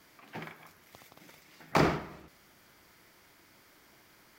sonido abrir y cerrar puerta de carro grabado en parqueadero